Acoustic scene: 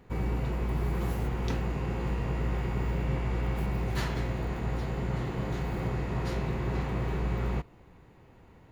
subway